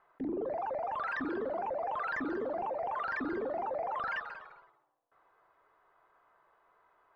Synth loop fade buff power rise magic pitch up
buff, fade, loop, magic, pitch, power, rise, Synth, up